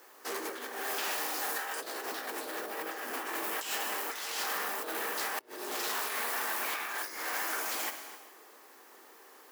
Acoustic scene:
restroom